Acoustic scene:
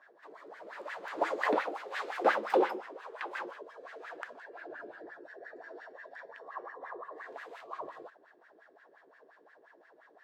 elevator